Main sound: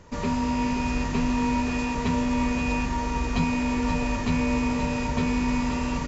slide rail